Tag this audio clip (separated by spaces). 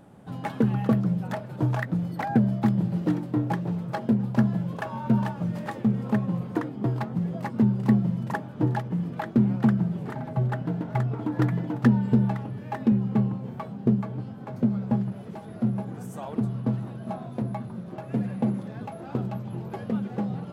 Atmosphere Fna Marokko Marrakech north Travel